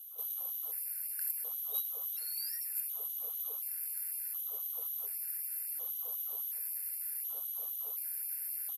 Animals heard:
Hawaii Amakihi